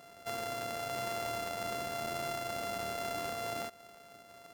VIRAL FX 03 - C2 - SPACE SWEEPING FREQUENCIES with long delay fades
Slowly sweeping frequencies with a very slowly fading away delay. Created with RGC Z3TA+ VSTi within Cubase 5. The name of the key played on the keyboard is going from C1 till C6 and is in the name of the file.